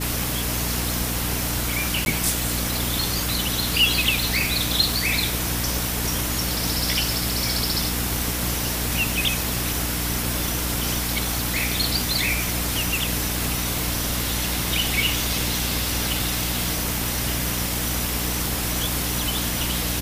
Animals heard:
Red-faced Crombec